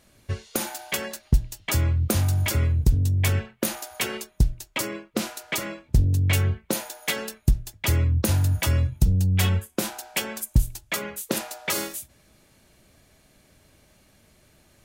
13 main mix L
Modern Roots Reggae 13 078 Gbmin Samples
Reggae, 078, Samples, Modern, Gbmin, 13, Roots